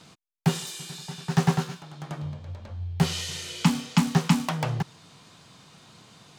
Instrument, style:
drum kit, neworleans